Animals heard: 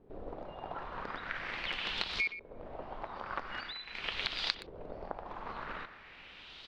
Hawaii Amakihi, Iiwi